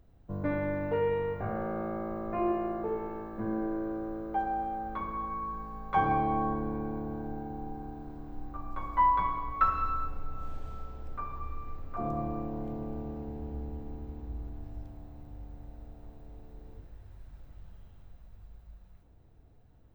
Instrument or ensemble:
solo piano